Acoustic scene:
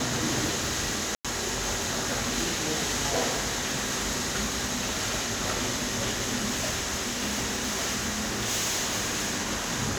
subway station